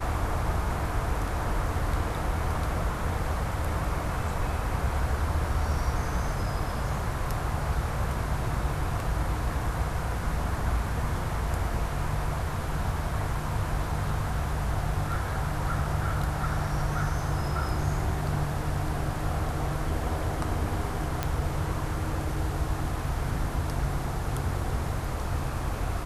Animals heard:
American Crow, Black-throated Green Warbler